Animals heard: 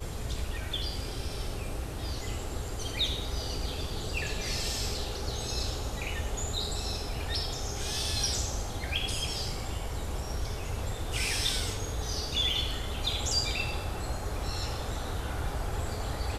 Gray Catbird, Ovenbird